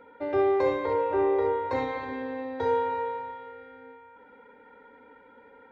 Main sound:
piano